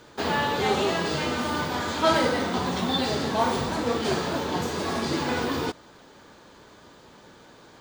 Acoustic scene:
cafe